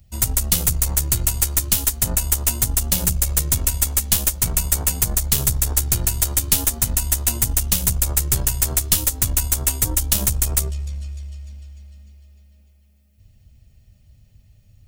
Sakura E-Keys (Intro)
Putting the notes of an electric keyboard on a very low frequency and some heavy kicks will give you this. It sounds pretty cool in my opinion as it was done using the Sakura-plugin on FL Studio, which is mostly used for more traditional (also Asian) sounds.
Made using FL Studio
bass, beat, clumsy, drums, intro, wobble